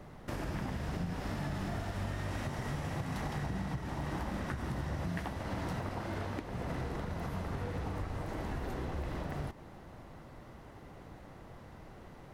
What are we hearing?
Pague, Staro Mesto, City Center part.1
Prague city center recorded with Zoom H-1 on 21th December 2013.